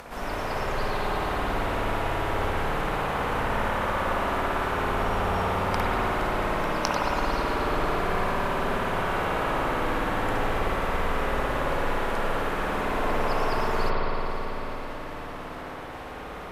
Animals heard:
Black-throated Green Warbler, Magnolia Warbler